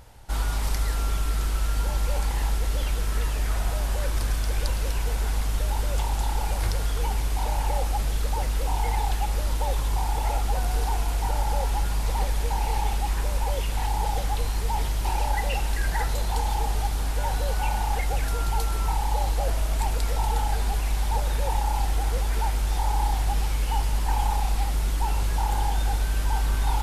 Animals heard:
Red-eyed Dove, Ring-necked Dove